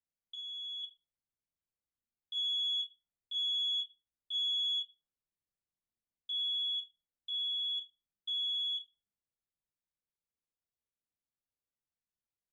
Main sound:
alarm